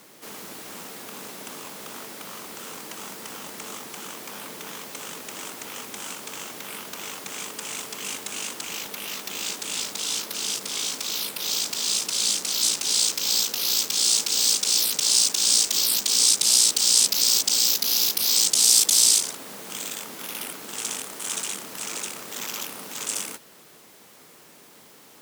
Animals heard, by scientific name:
Chorthippus mollis